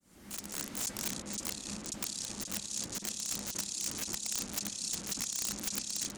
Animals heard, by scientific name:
Chorthippus mollis